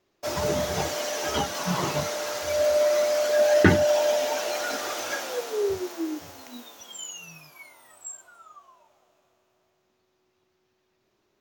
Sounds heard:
vacuum cleaner